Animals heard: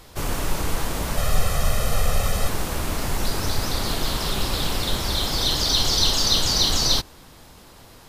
Northern Waterthrush, Ovenbird